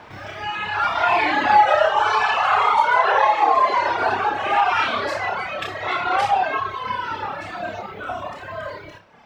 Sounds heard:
cheering, shout, human group actions, human voice